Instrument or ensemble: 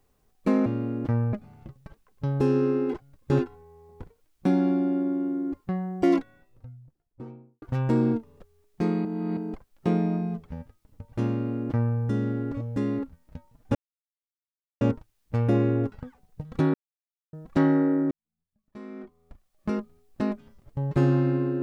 acoustic guitar